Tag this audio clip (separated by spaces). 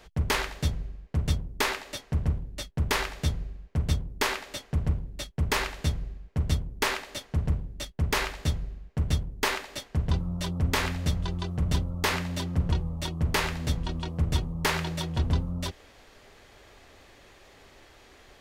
bass claps classic drums hip hop kick loop old rap sample school